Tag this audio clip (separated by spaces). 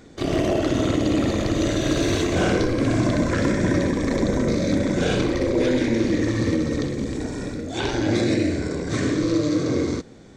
beast fearful growl grunt scary